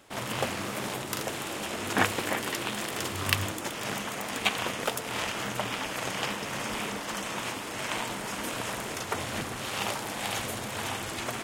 4 Bikes downwards
Original MS-recording of 4 bikes downhilling a road in the mountains.Converted to stereo
wheel, downhill, fieldrecording, bike